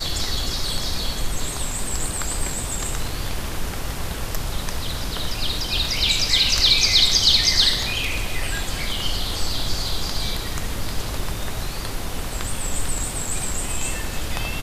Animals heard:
Black-and-white Warbler, Eastern Wood pewee, Ovenbird, Red-breasted Nuthatch, Rose-breasted Grosbeak